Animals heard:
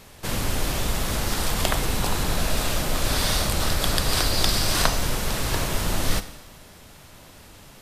Black-throated Blue Warbler